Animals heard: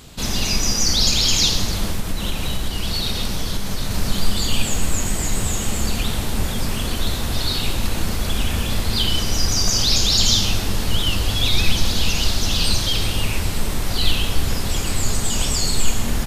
Black-and-white Warbler, Black-throated Blue Warbler, Chestnut-sided Warbler, Ovenbird, Red-eyed Vireo, Scarlet Tanager